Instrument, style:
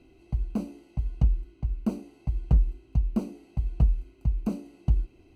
drum kit, rock